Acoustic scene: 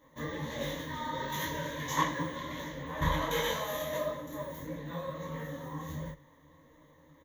cafe